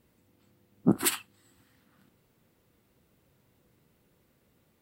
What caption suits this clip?
Cat blow
How it was created: Recorded by me in a Samsung J5. It is an excerpt of a sound, but I don't remember wich (It is not really the claw of a cat)
Software used: To mute the noise, cut it and export it.